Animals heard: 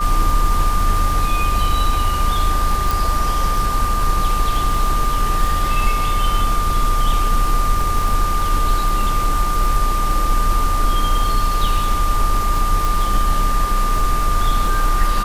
Blue-headed Vireo, Hermit Thrush, Northern Parula, Red-winged Blackbird